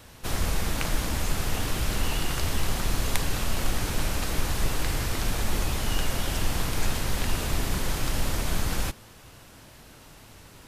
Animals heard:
Hermit Thrush